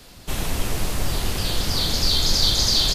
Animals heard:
Ovenbird, Red-eyed Vireo